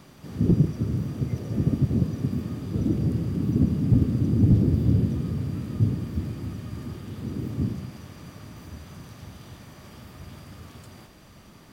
Evening in the interior of Minas Gerais, Brazil.
Mosquitoes and light rain with thunderstorms.
belo-horizonte, brasil, brazil, cachoeiras, countryside, field-recording, minas-gerais, Mosquitoes, nature, rain, rio-acima, rural, tangara, thunderstorm